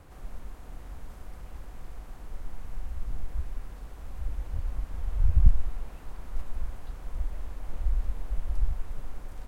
miljö + handljud 1
Some ambience from the mountains. Recorded with Zoom H4.
ambience, mountains